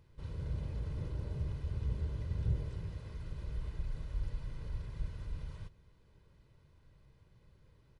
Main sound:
thunder